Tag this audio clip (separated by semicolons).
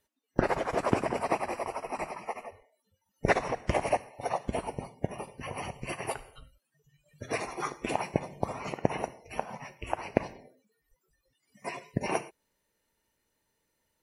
paper; writting; pencil